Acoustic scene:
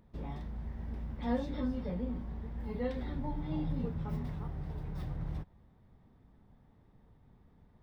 bus